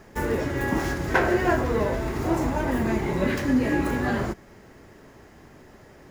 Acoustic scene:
cafe